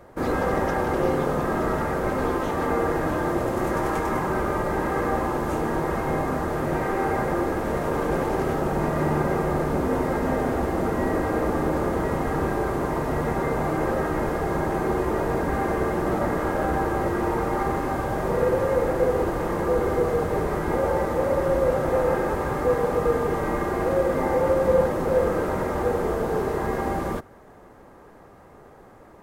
Sunday morning in town in the winter. One can hear birds and some churchbells. iRiver IHP 120 and the Soundman OKM II microphones with the A 3 adapter.
backyard, churchbells, field-recording